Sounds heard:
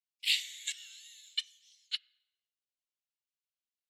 laughter, human voice